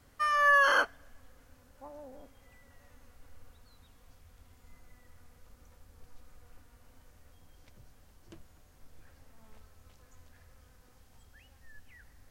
This is our rooster Faranelli.